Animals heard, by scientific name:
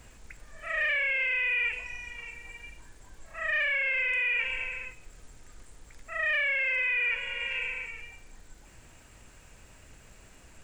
Leptodactylus podicipinus, Physalaemus albonotatus